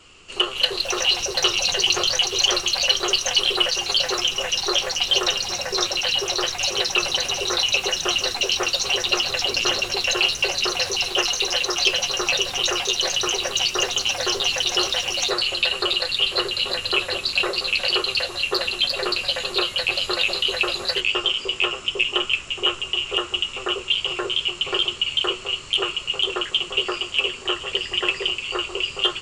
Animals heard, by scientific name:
Boana bischoffi, Boana faber, Dendropsophus minutus, Elachistocleis bicolor, Sphaenorhynchus surdus